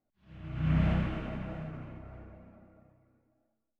Mailinbox2017-love from her
System or Application Message or Notification
inbox, long, mail, psychedelic, science-fiction, smooth, unobtrusive